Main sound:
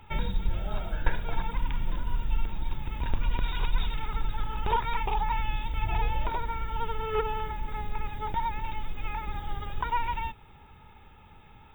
mosquito